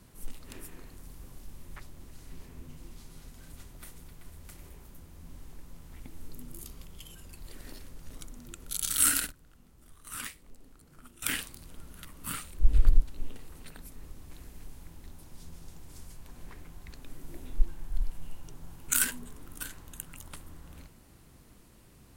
crunching on cereal.
chewing, chips, crunch, crunching, eating